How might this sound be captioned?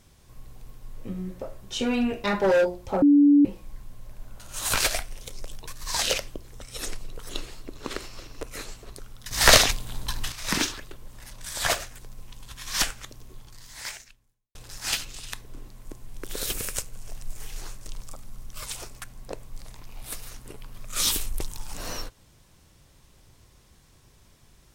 chewing apple
Chewing an apple.
chewing, apple, fruit, eat, bite, crunch, eating